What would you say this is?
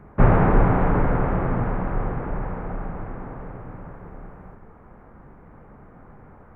The sound of a cement mixer was recorded and processed (lowed pitch, some reverberation) to produce a noisy low pitch sound. Recorded with a Tascam DR 100 and processed with Audacity.